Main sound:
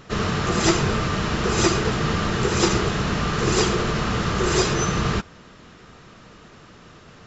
slide rail